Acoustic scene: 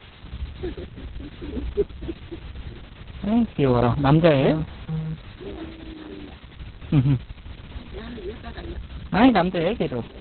park